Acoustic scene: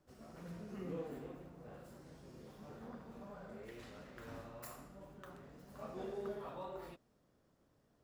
crowded indoor